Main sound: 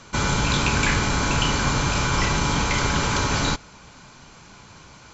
pump